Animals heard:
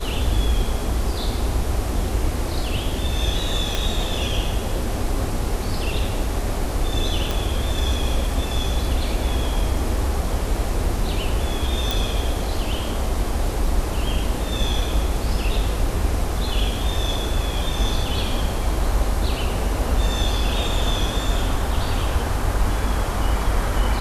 Blue Jay, Red-eyed Vireo